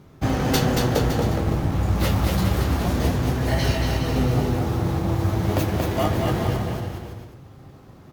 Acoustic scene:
bus